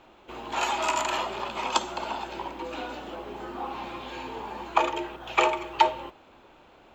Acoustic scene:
cafe